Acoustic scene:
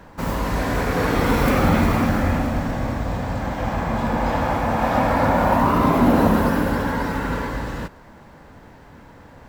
street